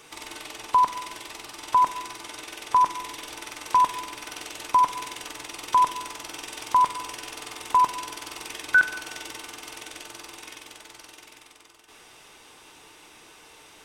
Sound before old film.
Edited with Audacity.